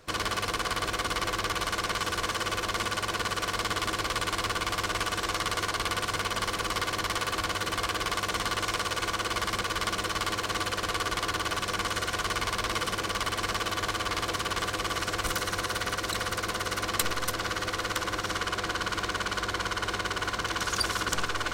insert of a super 8 tape into a eumig 610 projector. Start and complete run until the end of the tape.
8, 610d, spinning, projector, tape, eumig, super, reel